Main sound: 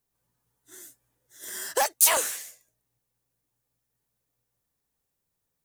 sneeze